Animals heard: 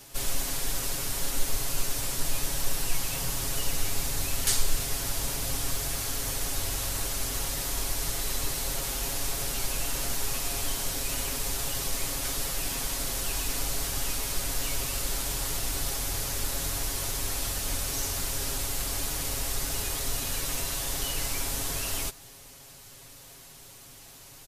American Robin